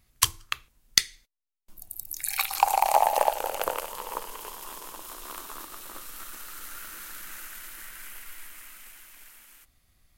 Opening can pouring
pouring, coke, pour, opening, open